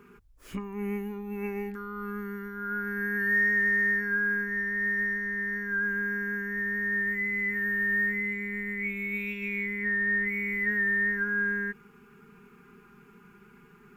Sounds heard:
singing, human voice